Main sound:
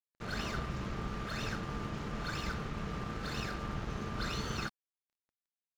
slide rail